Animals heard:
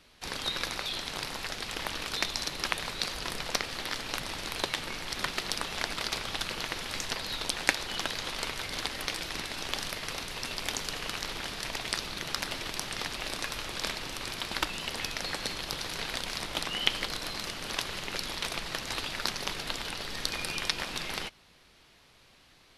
Iiwi